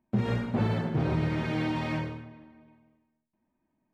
Stereotypical drama sounds. THE classic two are Dramatic_1 and Dramatic_2 in this series.
cinema, cinematic, drama, dramatic, dun-dun-dun, film, movie, orchestral, suspense, tension